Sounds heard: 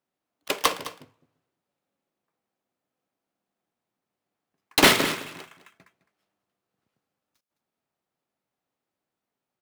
slam, door, domestic sounds and home sounds